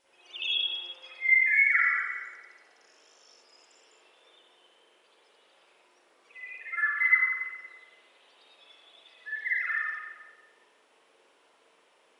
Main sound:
bird chirp